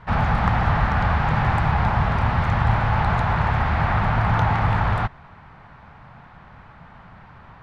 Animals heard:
unidentified bird